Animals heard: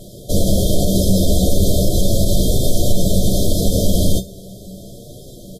Red-eyed Vireo